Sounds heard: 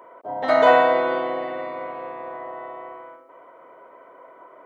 piano, keyboard (musical), musical instrument, music